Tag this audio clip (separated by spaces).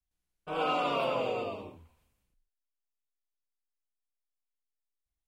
audience auditorium crowd group theatre